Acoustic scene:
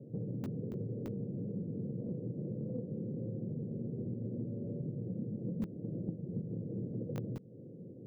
subway